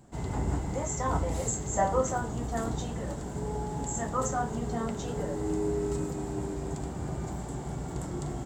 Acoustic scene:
subway